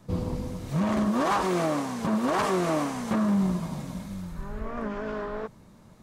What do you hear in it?
Acceleration of Ferrari
Ferrari, engine, car